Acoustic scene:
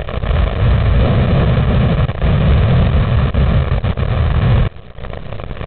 residential area